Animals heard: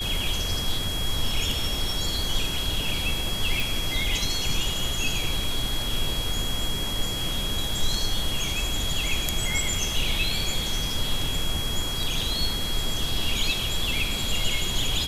American Robin, Black-capped Chickadee, Black-throated Green Warbler, Eastern Wood pewee, Red-eyed Vireo